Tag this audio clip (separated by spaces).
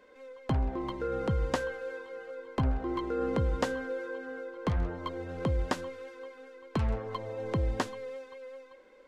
movie ambience jingle loop instrumental